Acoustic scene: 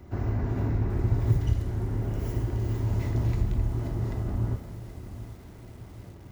car